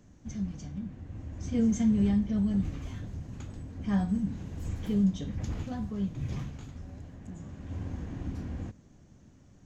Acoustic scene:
bus